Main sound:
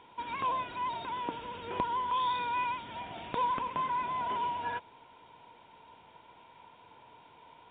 mosquito